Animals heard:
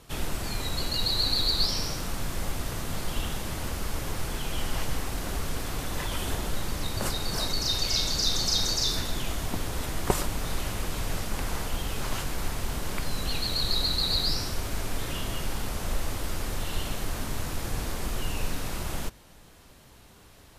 Black-throated Blue Warbler, Ovenbird, Red-eyed Vireo